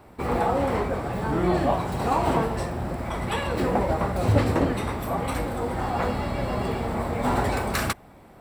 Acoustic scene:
restaurant